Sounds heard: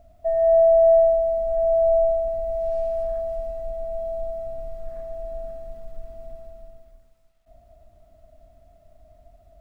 chink and clink, glass